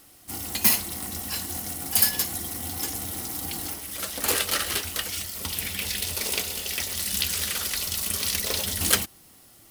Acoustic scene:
kitchen